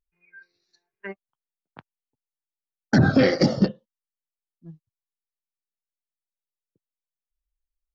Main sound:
cough